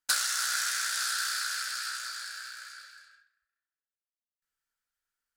VIBRASLAP MY BITCH UP
An excellent vibraslap sample with a long decay. This was recorded with two Josephson C617s about five feet apart with the vibraslap played between them. The preamps were NPNG and the source was recorded into Pro Tools via Frontier Design Group converters. There has been no further processing.